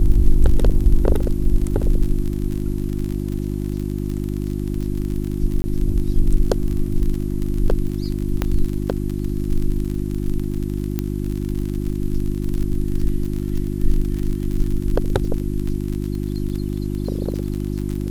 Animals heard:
Hawaii Amakihi, Japanese Bush Warbler